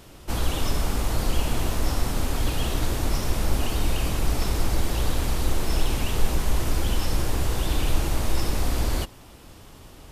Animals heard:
Pine Warbler, Red-eyed Vireo, Unknown Mammal